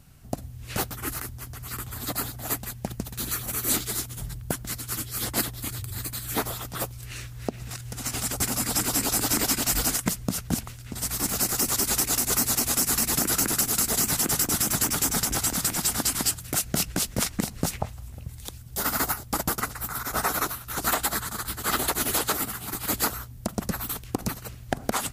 Escribir a mano en papel. Handwritten on paper.